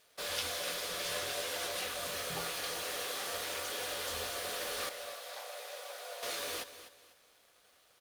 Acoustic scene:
restroom